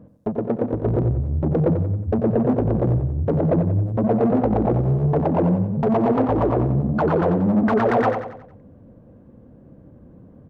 Volca Bass "Vacation Patch #1"
A patch made on the Korg Volca Bass while I was on vacation in Cuba.